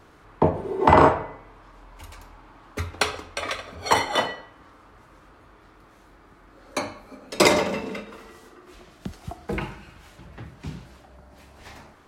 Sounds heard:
cutlery dishes, footsteps